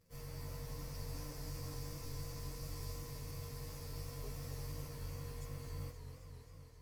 A fridge.
Recorded by Sony Xperia C5305.
noise, fridge, house-recording, drone, appliance, ambience, refrigerator